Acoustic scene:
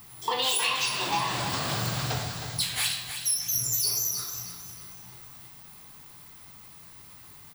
elevator